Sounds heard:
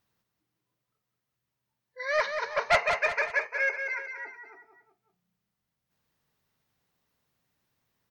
laughter, human voice